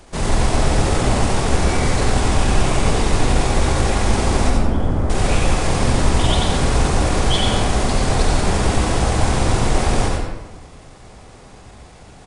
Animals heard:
Dusky Flycatcher